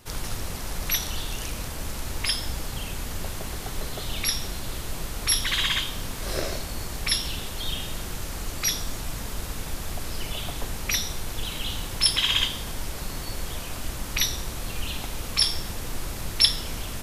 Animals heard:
Black-throated Green Warbler, Hairy Woodpecker, Red-eyed Vireo